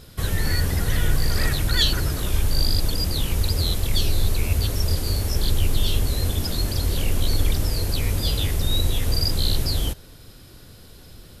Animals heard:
Erckel's Francolin, Eurasian Skylark, Hawaii Amakihi